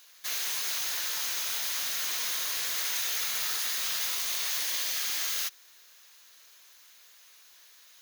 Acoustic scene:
restroom